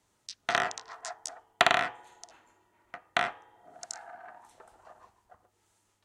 essen mysounds mirfat
Essen, germany, mysound, object